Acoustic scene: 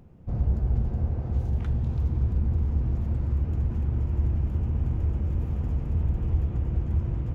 car